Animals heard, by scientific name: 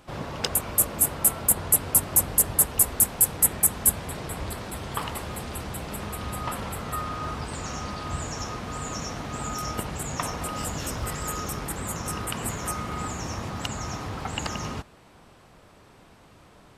Yoyetta celis